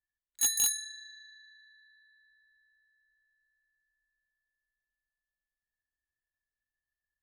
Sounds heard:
bicycle bell, alarm, bicycle, vehicle, bell